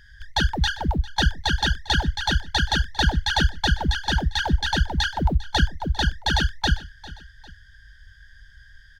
8bit110bpm-31
The 8 Bit Gamer collection is a fun chip tune like collection of computer generated sound organized into loops
110, 8, 8bit, bit, bpm, com, loop